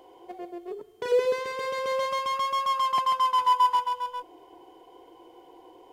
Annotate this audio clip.
trem wah
Sound is guitar into Danelectro tremolo and ME-30 on a wah setting. Not much else that I can remember. Another example of me trying to rip off Throbbing Gristle.
vocal, bend, voice, wah, tremolo, guitar